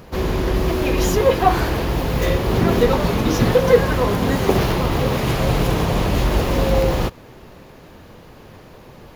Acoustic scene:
bus